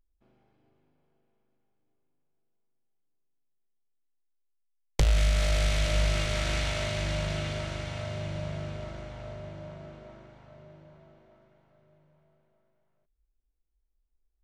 Trailer Super Hits
Huge trailer hits with long tails.